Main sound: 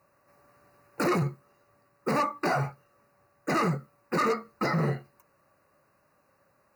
cough